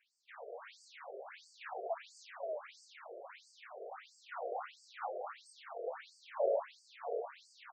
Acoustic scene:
subway station